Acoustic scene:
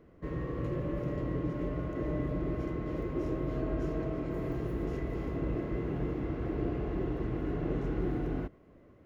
subway